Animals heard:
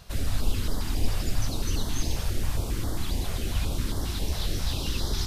Chipping Sparrow, Indigo Bunting, Ovenbird, Red-eyed Vireo